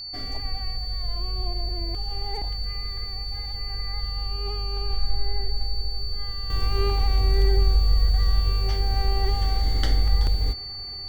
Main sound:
mosquito